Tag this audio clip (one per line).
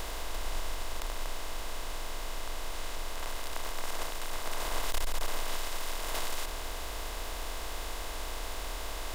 nature
field-recording
mono